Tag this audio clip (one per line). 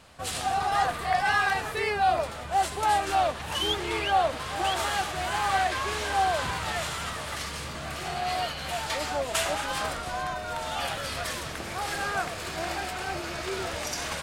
nacional
people
marcha
chile
calle
santiago
protesta
exterior